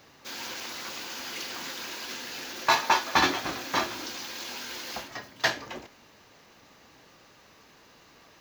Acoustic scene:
kitchen